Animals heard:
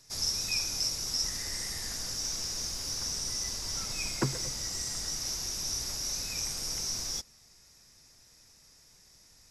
Amazonian Barred-Woodcreeper, Amazonian Grosbeak, Black-faced Antthrush, Hauxwell's Thrush